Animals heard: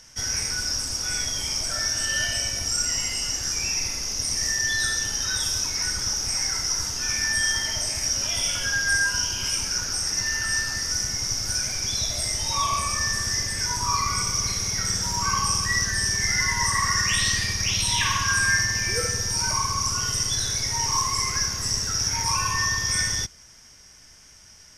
Amazonian Motmot, Black-spotted Bare-eye, Gray Antbird, Hauxwell's Thrush, Plumbeous Pigeon, Screaming Piha, Starred Wood-Quail, Thrush-like Wren, White-throated Toucan